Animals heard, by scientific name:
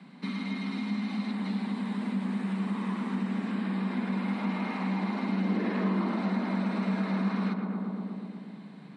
Psaltoda harrisii